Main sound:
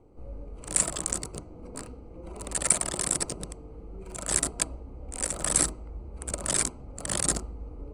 motorcycle